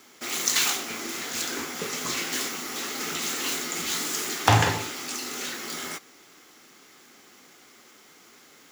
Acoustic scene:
restroom